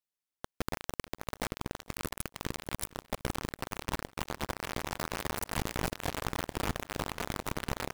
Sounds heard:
bus, motor vehicle (road), vehicle